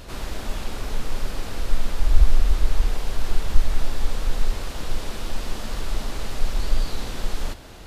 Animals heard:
Eastern Wood pewee